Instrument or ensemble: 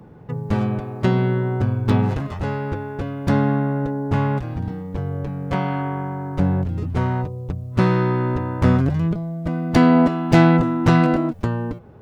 acoustic guitar